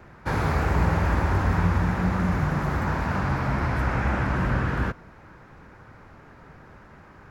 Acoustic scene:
street